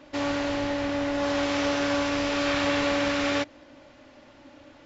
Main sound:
fan